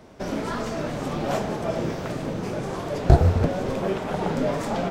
recorded next Chez Francis in Montmartre Paris. People at the coffe terasse with trafic, 25 05 2010, 10 PM. ZOOM H2, 2CH Mic Gain M
paris, terasse, coffe, night, traffic, sound, city